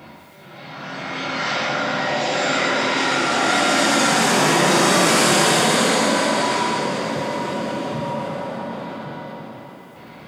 Plane Landing 06
Recorded at Birmingham Airport on a very windy day.